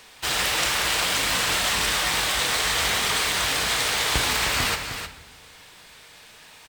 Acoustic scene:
park